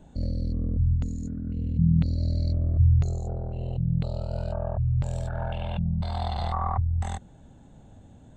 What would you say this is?
Deep gated vocal
My voice running through a vocal effects pedal then rhythmicly filtered in the octatrack.
vocal, rhythmic, effects